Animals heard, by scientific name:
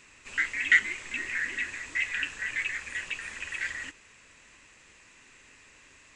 Boana bischoffi, Leptodactylus latrans, Sphaenorhynchus surdus